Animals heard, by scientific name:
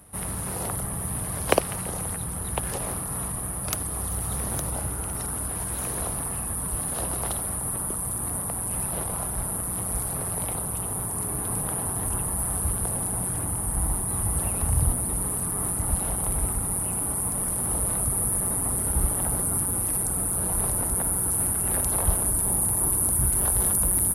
Okanagana hesperia